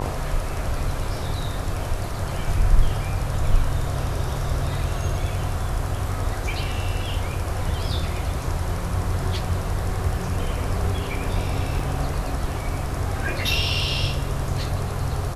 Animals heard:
Red-winged Blackbird, Song Sparrow, unidentified bird